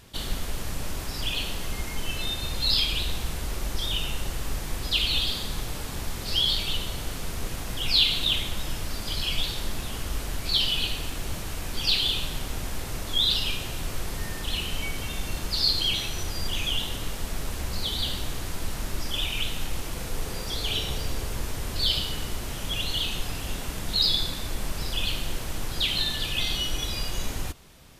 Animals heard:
Black-throated Green Warbler, Blue-headed Vireo, Hermit Thrush, Red-eyed Vireo